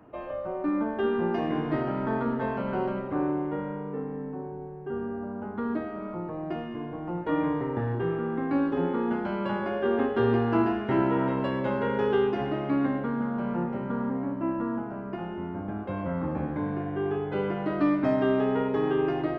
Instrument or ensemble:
solo piano